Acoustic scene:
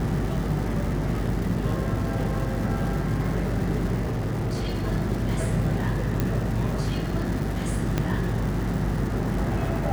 subway